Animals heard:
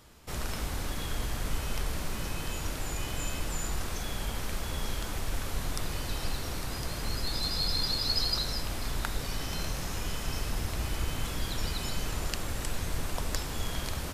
Black-throated Blue Warbler, Blue Jay, Golden-crowned Kinglet, Magnolia Warbler, Red Crossbill, Red-breasted Nuthatch, Winter Wren, Yellow-rumped Warbler